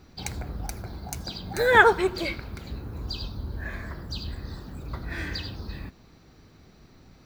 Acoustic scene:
park